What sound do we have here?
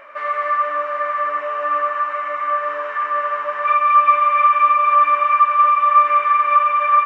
Mistery Solved
Sinister beginning, followed by calm tones. Playing my keyboard, slow notes. Used it for background for narration of a video about the universe.